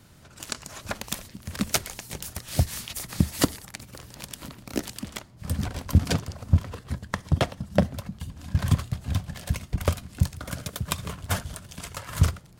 shuffling papers
Shuffling through paper and containments of a big old trunk